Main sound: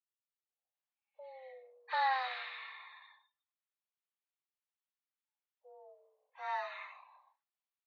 sigh